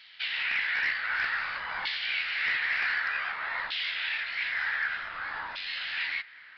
The Eider is the longest river of the German state of Schleswig-Holstein. The river starts near Bordesholm and reaches the southwestern outskirts of Kiel on the shores of the Baltic Sea, but flows to the west, ending in the North Sea. There a barrier keeps away the high flood and just next to it was this colony of terns. AudioTechnica AT835ST into Oade FR2-le.
northsea, seeschwalbe, birdsong, sternidae, eider, terns, terner, field-recording, sea, seagulls